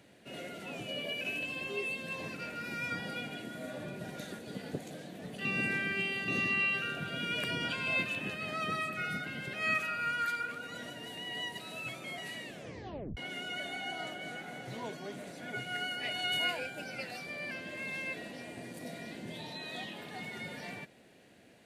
Man in small Chinatown park playing a bowed instrument.